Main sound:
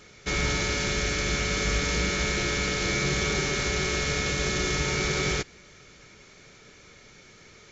pump